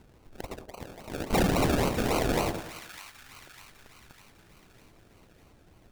Coins being poured
Coins, Money, Sound-effect